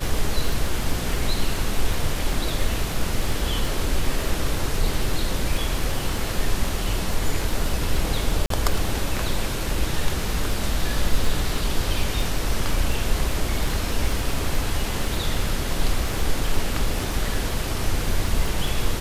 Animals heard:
Ovenbird, Red-eyed Vireo